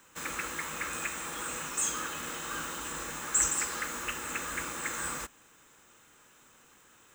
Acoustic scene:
park